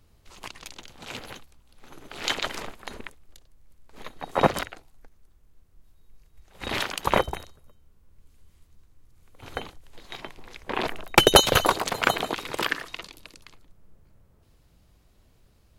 SFX Stone Calcit DeadSea Movement #1-165
glassy stones slightly moving